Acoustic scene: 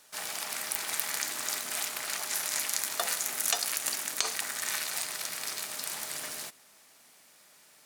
kitchen